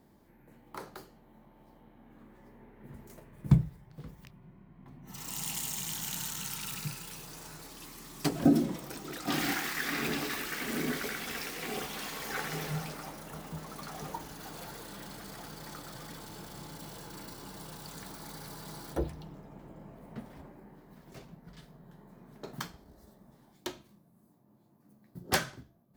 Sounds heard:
door open close, footsteps, light switch, running water, toilet flushing